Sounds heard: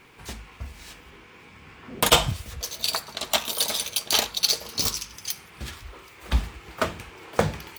door open close, footsteps, keychain